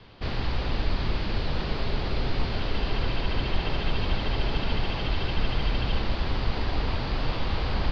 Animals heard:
Red-breasted Nuthatch